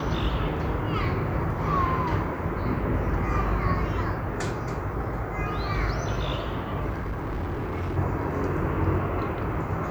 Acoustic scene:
park